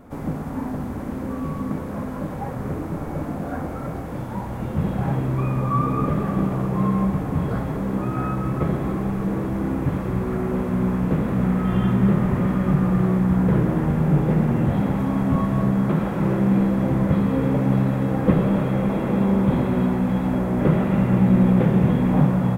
distant concert, traffic, city hum in city center Vilnius Lithuania
Taken from a window, this is a soundscape in Vilnius old town, Lithuania. You can hear a concert happening far away, cars, and general city hum / noise.
far, general-noise, distant-concert, from-far, cityscape, vilnius, background, noise, distant-traffic, ambiance, field-recording, concert, street, city, ambient, live-music, atmosphere, city-hum, distant-live-music, soundscape, background-sound, music, traffic, town-center, ambience, city-noise